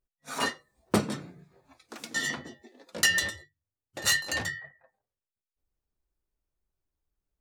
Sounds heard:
chink and clink, glass